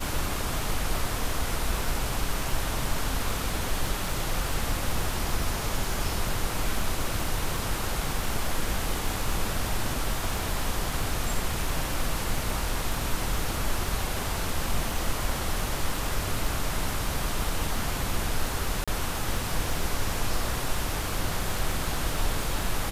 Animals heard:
Northern Parula